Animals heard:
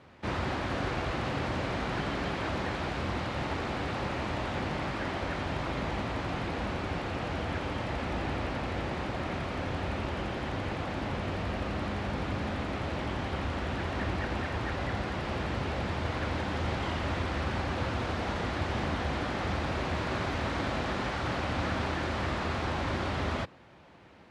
American Robin